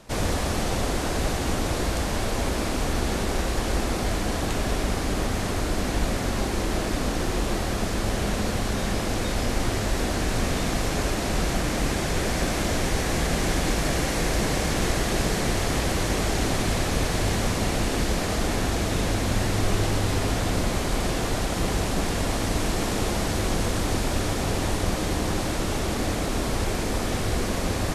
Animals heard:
Song Sparrow